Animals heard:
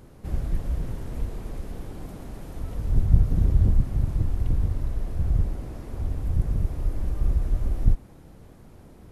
Canada Goose